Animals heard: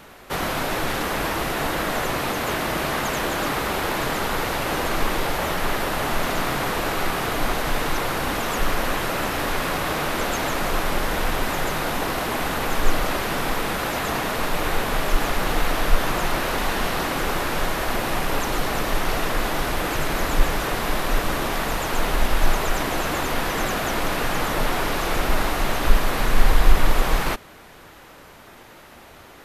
American Pipit